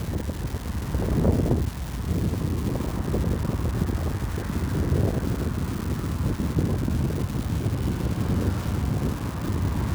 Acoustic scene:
street